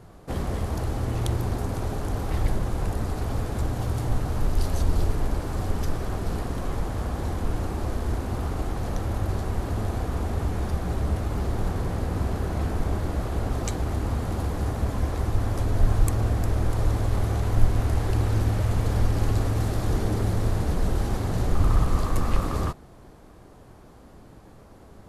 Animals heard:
Yellow-bellied Sapsucker